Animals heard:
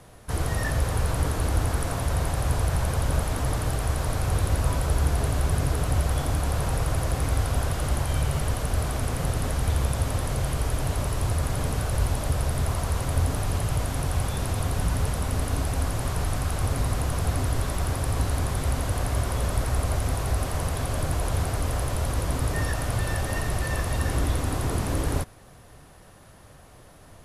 Blue Jay